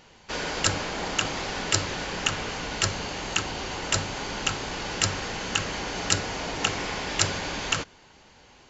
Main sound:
valve